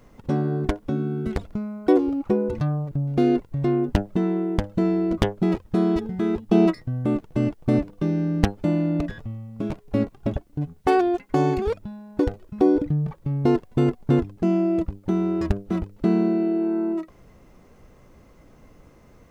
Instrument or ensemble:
acoustic guitar